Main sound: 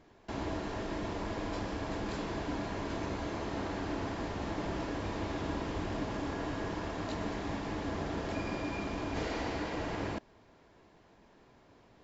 fan